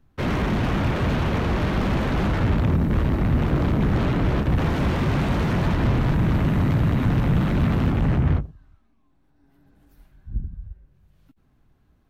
This is the record of a hand dryer in a bathroom switched on.